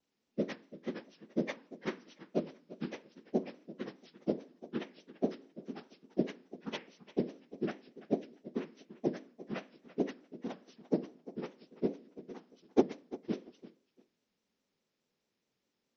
01-16 Footsteps, Tile, Female Heels, Medium Pace
Female in heels walking on tile